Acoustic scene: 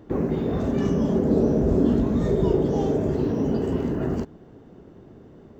park